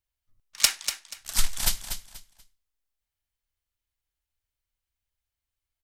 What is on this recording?
Rifle-or-shotgun-reload
I again found several sounds of reloading weapons on Friesund, cut off each of them and was tied to Audacity. I again made my sound, reloading weapons with blackjack and sounds.
airsoft, ammo, ammunition, aug, bullet, clip, cock, gun, handgun, load, magazine, pistol, reload, rifle, shotgun, weapon